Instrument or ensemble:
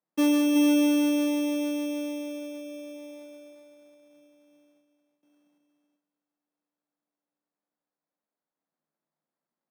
harpsichord